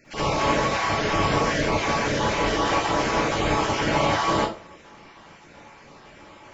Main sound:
fan